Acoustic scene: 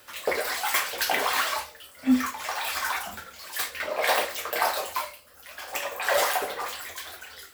restroom